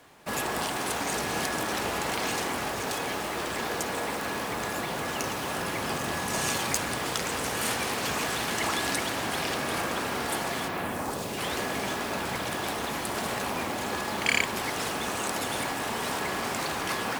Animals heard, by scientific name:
Gryllotalpa africana